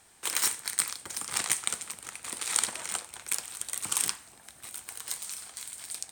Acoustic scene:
kitchen